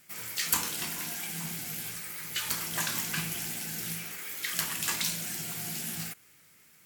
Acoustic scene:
restroom